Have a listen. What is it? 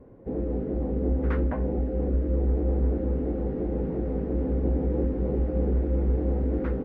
A very old production.
A simple dark ambient track, slow, brooding. It can be the dark cold regions of space, or the cobweb-filled but lifeless corners in the cellar of a haunted mansion.
Mostly VST synthesizers, lots of reverb effects and EQ's to shape the sound.
space, hidden, sad, melancholy, creepy, atmosphere, background, calm, ambience, drone, pad, contemplation, dark